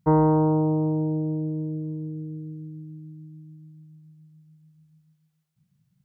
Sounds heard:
bowed string instrument, musical instrument, music